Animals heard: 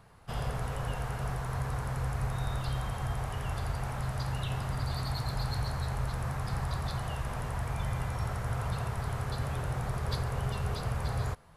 Red-winged Blackbird